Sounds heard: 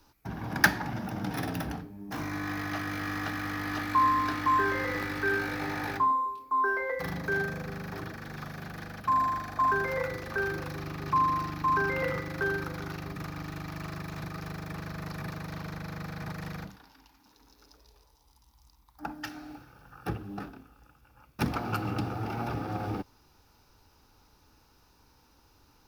coffee machine, phone ringing